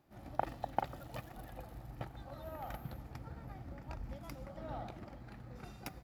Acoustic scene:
park